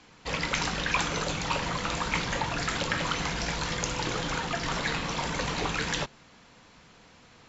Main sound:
pump